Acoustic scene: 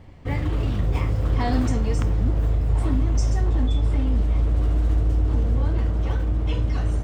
bus